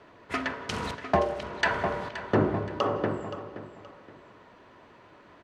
Techno percussion loop Dubby 128bpm
Techno percussion loop made from samples and processed through fx. Suitable for dubby chill out electronic music like dark-techno, dub-techno, house, ambient, dub-step.
techno, ambient, synthesized, dark-techno, effect-pedal, stomp-box, drumcode, dub-step, dubstep, analog-fx, electronic-music, synthesizer, glitch-hop, fx-pedal, dub-techno, zoom-pedal